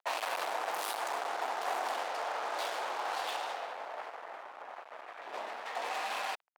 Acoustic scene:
elevator